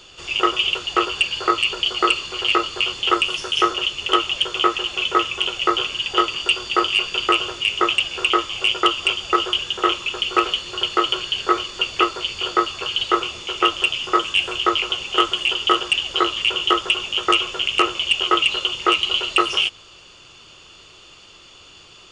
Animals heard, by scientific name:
Boana faber, Elachistocleis bicolor, Sphaenorhynchus surdus